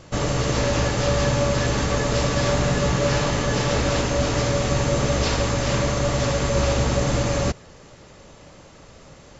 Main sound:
fan